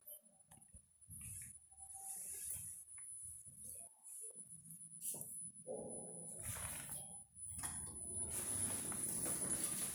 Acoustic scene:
elevator